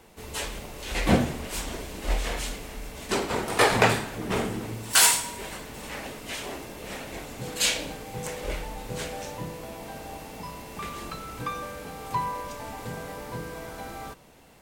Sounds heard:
phone ringing, window open close